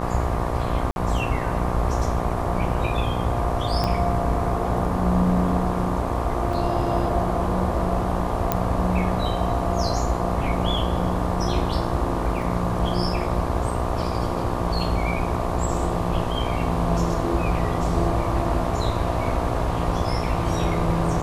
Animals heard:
Gray Catbird